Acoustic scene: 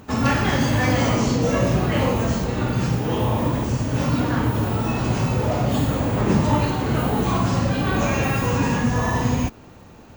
cafe